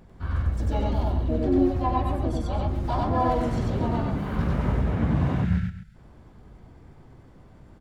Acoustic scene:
bus